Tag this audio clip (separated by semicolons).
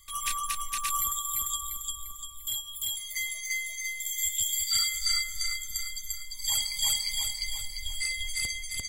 bell; texture; glass; percussion; hit; atmosphere